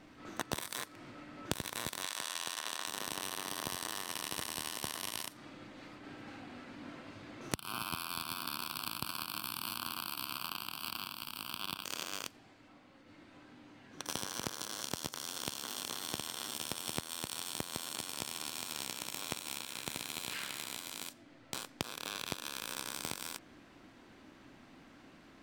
Welding MIG metal light
MIG welding process